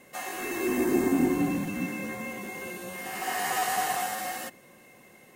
A kinda spooky and experimental ambient sounds, could be something specific or broad and there are different parts to single out or crop.
-Sputnik